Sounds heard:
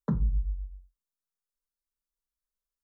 bass drum, drum, percussion, musical instrument, music